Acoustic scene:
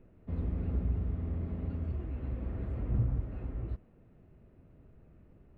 car